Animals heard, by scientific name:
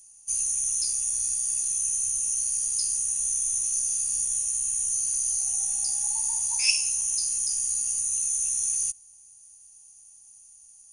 Dendropsophus minutus, Dendropsophus nanus